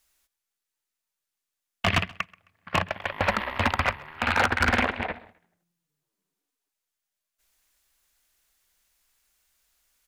Sampler Tree Falling
created by crunching crisps in my mouth and slowing it down with door creak added